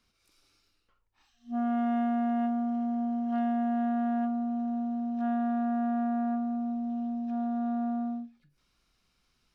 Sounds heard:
wind instrument and woodwind instrument, musical instrument, music